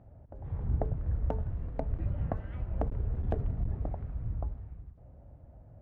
High-heeled shoes repetit
campus-upf, UPF-CS12